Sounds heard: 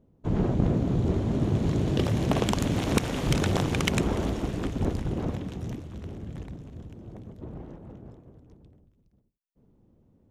boom, explosion